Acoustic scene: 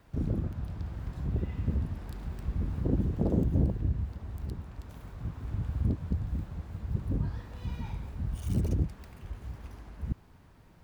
residential area